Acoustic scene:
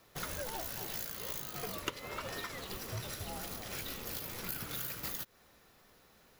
park